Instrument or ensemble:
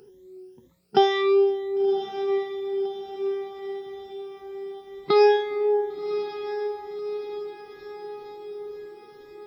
electric guitar